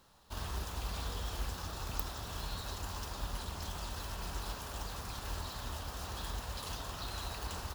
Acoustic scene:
park